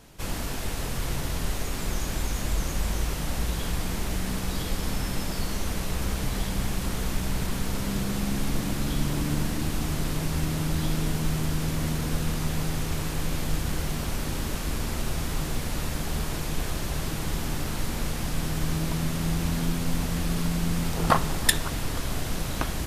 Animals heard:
Black-and-white Warbler, Black-throated Green Warbler, Yellow-bellied Flycatcher